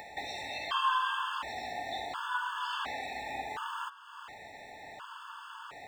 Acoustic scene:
residential area